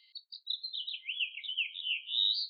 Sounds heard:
bird vocalization and bird call and bird song, bird, wild animals, animal